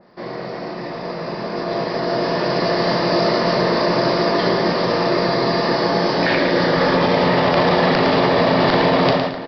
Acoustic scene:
kitchen